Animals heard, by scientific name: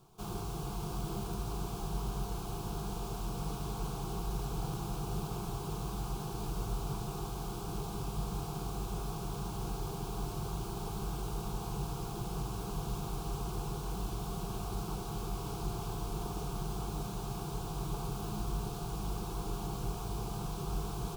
Poecilimon paros